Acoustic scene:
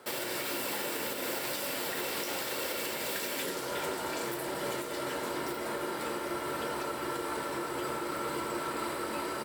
restroom